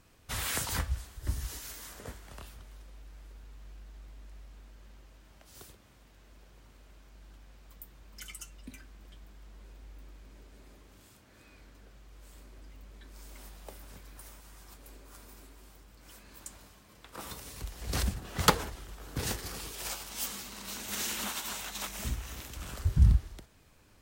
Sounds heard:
footsteps